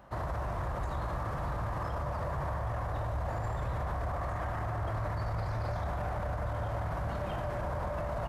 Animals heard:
Cedar Waxwing, Common Yellowthroat